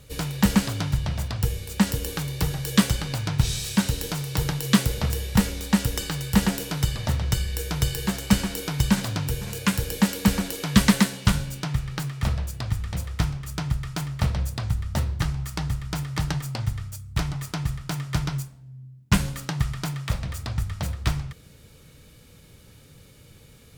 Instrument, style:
drum kit, latin